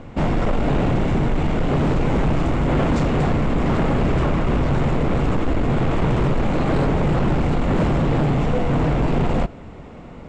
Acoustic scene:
subway